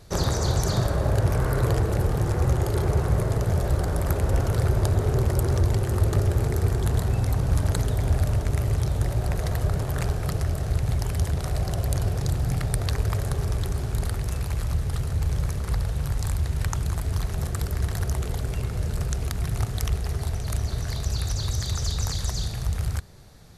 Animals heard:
Ovenbird